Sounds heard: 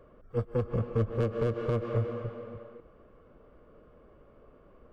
laughter, human voice